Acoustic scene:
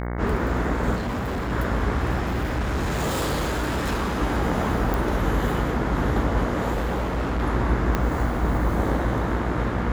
street